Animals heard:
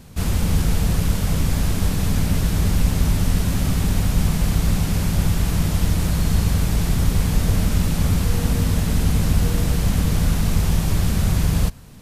Black-throated Green Warbler, Mourning Dove